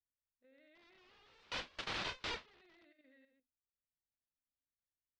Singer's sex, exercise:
female, scales